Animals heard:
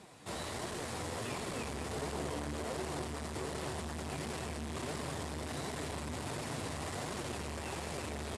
Tufted Titmouse